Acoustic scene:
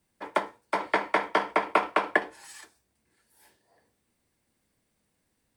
kitchen